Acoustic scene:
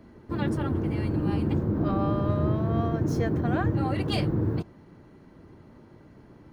car